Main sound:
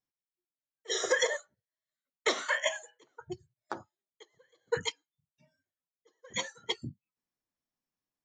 cough